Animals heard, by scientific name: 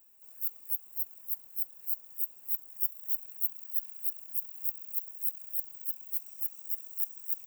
Conocephalus fuscus